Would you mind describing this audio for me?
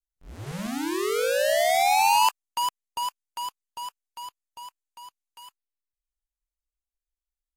WARNING!beam square+
WARNING!!! LOUD!!! Square buildup/rise made in Audacity with various effects applied. From a few years ago.
Layered, Loud, Rise, Square